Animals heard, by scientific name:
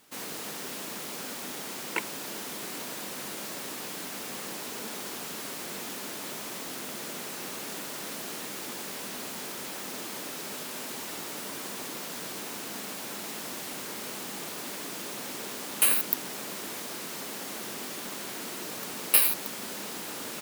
Isophya modestior